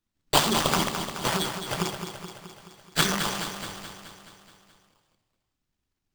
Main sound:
throat clearing